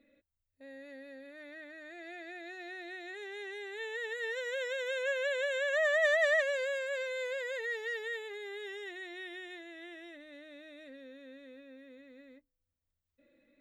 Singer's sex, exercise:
female, scales